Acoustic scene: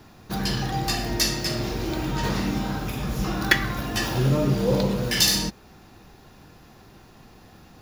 restaurant